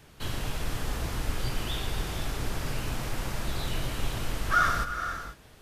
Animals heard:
American Crow, Red-eyed Vireo